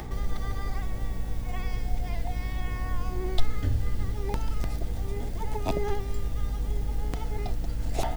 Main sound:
mosquito